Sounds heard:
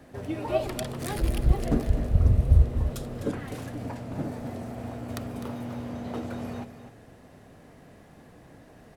microwave oven, domestic sounds and home sounds